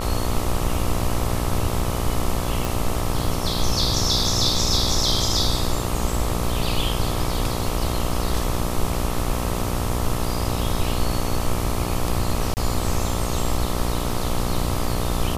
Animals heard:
Blackburnian Warbler, Eastern Wood pewee, Ovenbird, Red-eyed Vireo